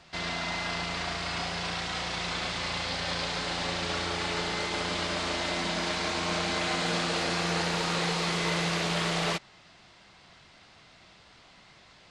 police chopper4 cat puke
Police helicopter and a dozen cop cars, including a K-9 unit searching the hood, recorded with DS-40 and edited in Wavosaur. Cops circling the block in cars as chopper passes overhead from the balcony.